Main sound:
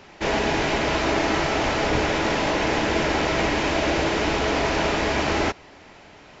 fan